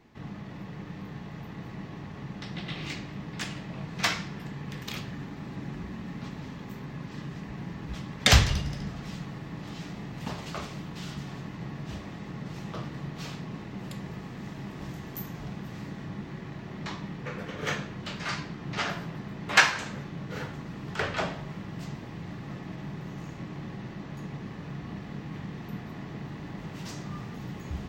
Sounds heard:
door open close, footsteps, keychain